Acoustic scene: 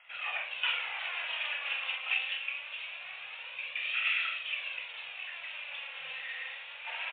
restroom